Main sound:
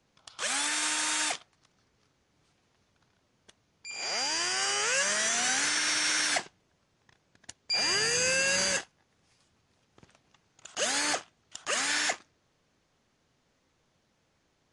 power drill